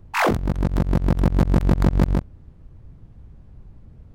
An 8 bit sound for a lifebar (or any other bar) fillage action
chiptune, 8bit, fill, arcade, lifebar, wave, retro, 8, 8-bit, chip, bit